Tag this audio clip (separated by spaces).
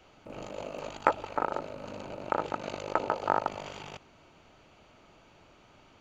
piezo contact-mic coffe-machine vibration rattle expresso-cup homemade